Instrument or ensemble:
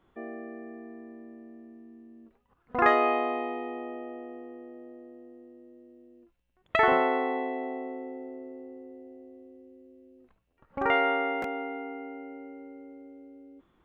electric guitar